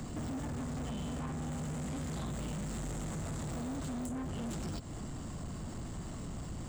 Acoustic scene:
bus